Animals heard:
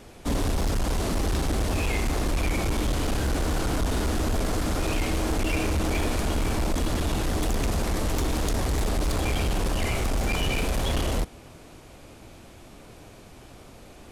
American Robin